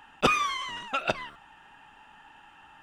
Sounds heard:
cough, respiratory sounds